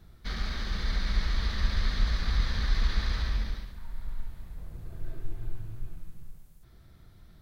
This is a sustained spray of household air freshener, with the pitch lowered several steps in audacity and with a full dose of gverb. To me it sounds like some huge gas vent opening and closing. But really it's just a spray can being used and then the cap being put back on LOL!